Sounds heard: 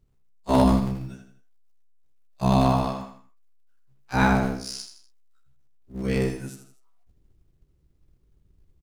speech, human voice